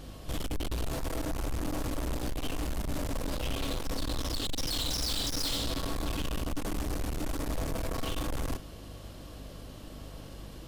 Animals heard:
Ovenbird, Red-eyed Vireo